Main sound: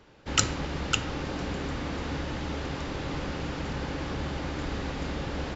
valve